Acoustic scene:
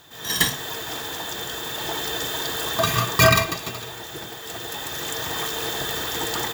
kitchen